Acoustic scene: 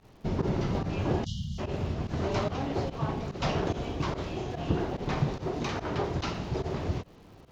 subway station